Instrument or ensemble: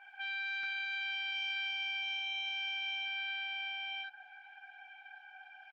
oboe